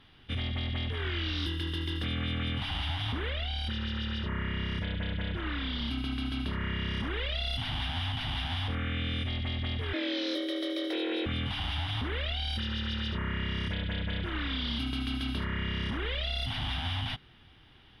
Dark synth loop
dark, looped, synth, ableton